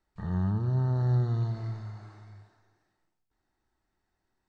My own groan I use to add effect in music mixes - slight speed reduction added via Audacity